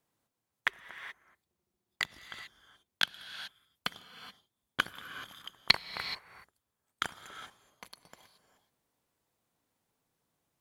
stones falling MORPHAGENE
Small stones being dropped on each other.
ambient, morphagene